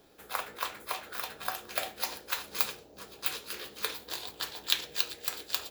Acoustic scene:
restroom